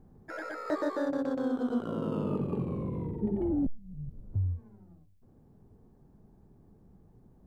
Syserr2-computer totally disagrees
System or Application Message or Notification
screeching, power, fun, dump, fail, absturz, fault, freeze, bluescreen, screech, halt